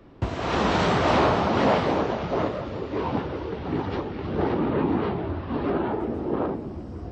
mim-23 hawk missile launch 2
attack, rocket, missile, war, start, fight, launch, military, woosh, army, agression